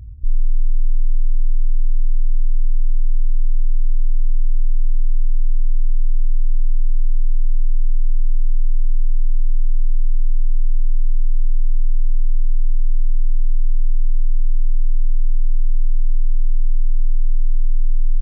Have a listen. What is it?
20Hz sine wave
Pack of sound test signals that was
generated with Audacity
sound, signal, Test